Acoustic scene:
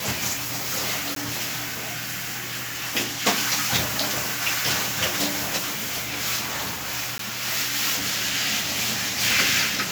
restroom